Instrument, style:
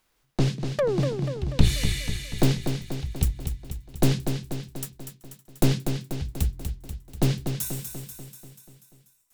drum kit, rock